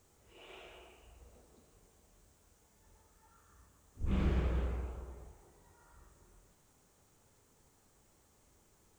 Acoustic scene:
elevator